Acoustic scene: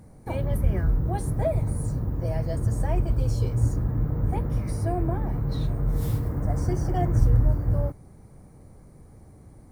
car